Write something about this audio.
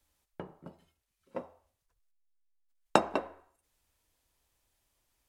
Two different ceramic plates being set on a wooden table. Recorded with H4N Pro.